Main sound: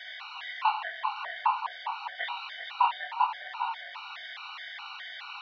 laughter